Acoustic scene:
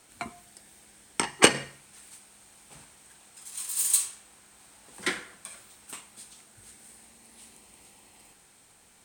kitchen